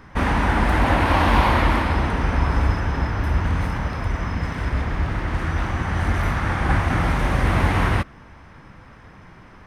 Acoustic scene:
street